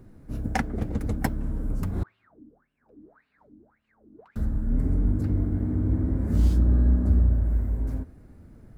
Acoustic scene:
car